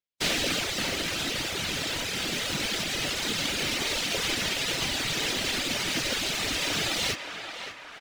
New Year Eve Fireworks 2012/2013 in Herzogenbuchsee (Switzerland). Recorded with my Zoom H2n in MS!
2013, Firework, H2n, new, year, Zoom